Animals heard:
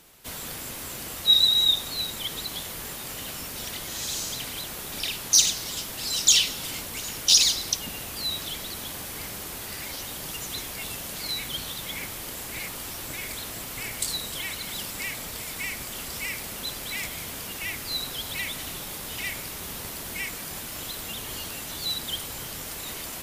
Red-backed Scrub-Robin, White-bellied Go-away-bird, White-browed Sparrow-Weaver